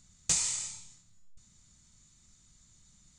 Sabian AAX Chinese 3
chinese crash, china, drum kit, drums, crash, percussion cymbals cymbal sample sabian
china, chinese, crash, cymbal, cymbals, drum, drums, kit, percussion, sabian, sample